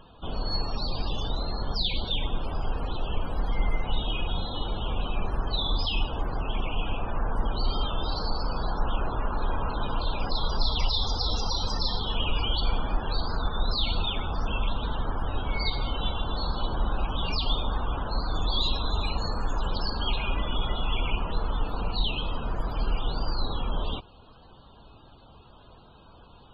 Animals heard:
Black-and-white Warbler, Blue-headed Vireo, Eastern Wood pewee, Hermit Thrush, Ovenbird, Red-eyed Vireo